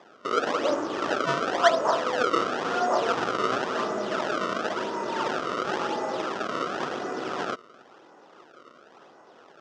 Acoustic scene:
subway